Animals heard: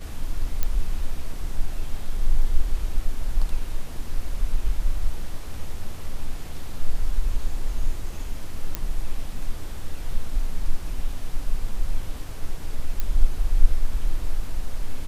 Black-and-white Warbler